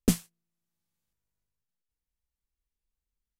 various hits 1 115
Snares from a Jomox Xbase09 recorded with a Millenia STT1
snare, 909, drum, jomox, xbase09